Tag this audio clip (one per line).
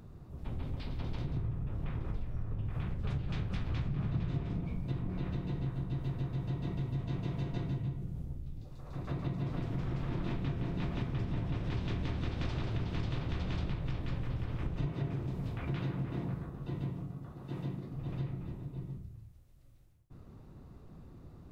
angry
danger
dangerous
device
horror
massive
mechanical
mechanism
quake
rumble
rumbling
scary
shake
shaking
slow
technological
waggle
wobble